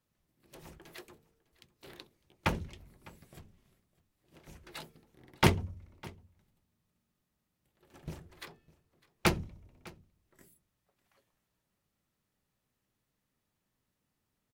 Door Knob, Open Door, Close Door